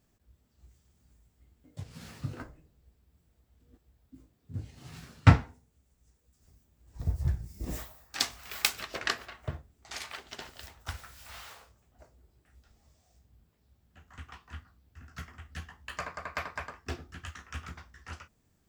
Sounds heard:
keyboard typing, wardrobe drawer open close